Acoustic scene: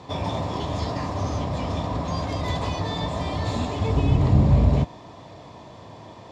bus